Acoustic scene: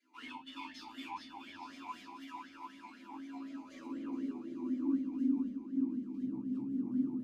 elevator